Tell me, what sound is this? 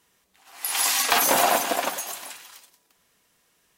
Dumping Glass in Trash Can 2
Recorded with a black Sony IC voice recorder.
can, drop, smash, pour, broken, crash, glass, dump, break, trash, rubbish, garbage, tinkle